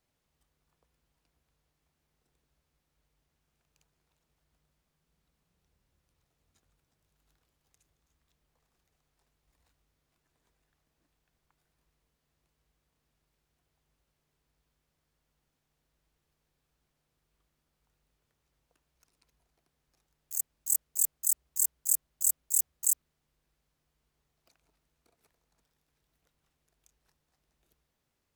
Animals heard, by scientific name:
Pholidoptera aptera